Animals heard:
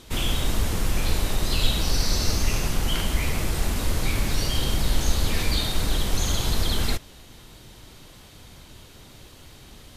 Black-throated Blue Warbler, Ovenbird, Red-eyed Vireo, Scarlet Tanager